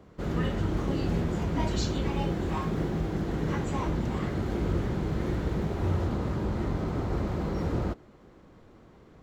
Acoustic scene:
subway